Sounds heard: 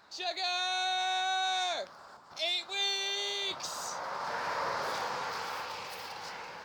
yell, shout, human voice